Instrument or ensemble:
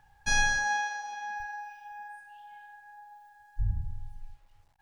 harpsichord